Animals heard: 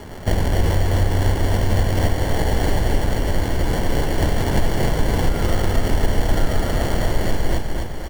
American Crow, Black-throated Blue Warbler